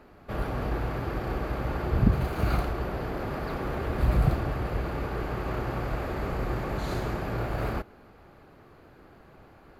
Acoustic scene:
street